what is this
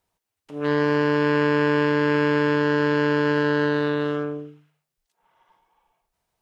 Sax Tenor - D3
Part of the Good-sounds dataset of monophonic instrumental sounds.
instrument::sax_tenor
note::D
octave::3
midi note::38
good-sounds-id::4971
D3, good-sounds, multisample, neumann-U87, sax, single-note, tenor